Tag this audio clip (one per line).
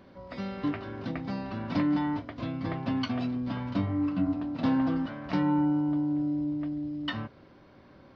Rock
Folk
Acoustic
Creationary
Guitar